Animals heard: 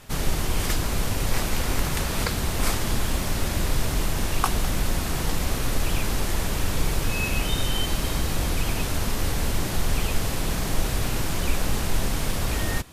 Hermit Thrush